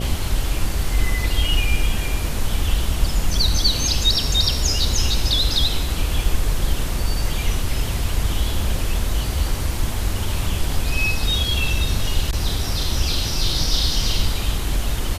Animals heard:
Hermit Thrush, Indigo Bunting, Mourning Warbler, Ovenbird, Red-eyed Vireo